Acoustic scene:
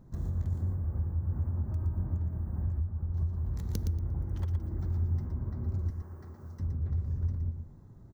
car